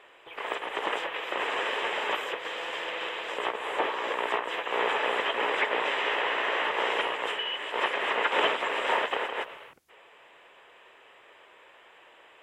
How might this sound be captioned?
Tuning AM on a cheap radio.